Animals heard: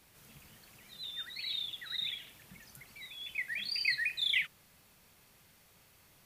White-browed Robin-Chat